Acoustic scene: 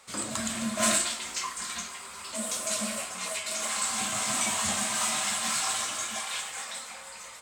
restroom